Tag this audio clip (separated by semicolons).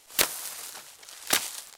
dry; feet; foot; footsteps; grass; movement; step; stepping; steps; walk; walking